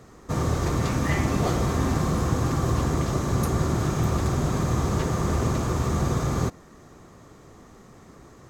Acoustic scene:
subway station